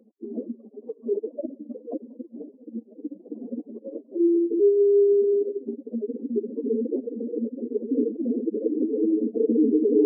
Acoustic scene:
subway station